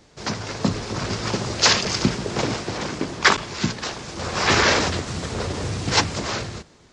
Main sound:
footsteps